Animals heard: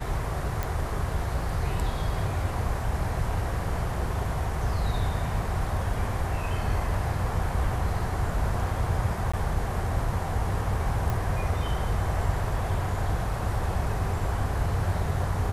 Red-winged Blackbird, Wood Thrush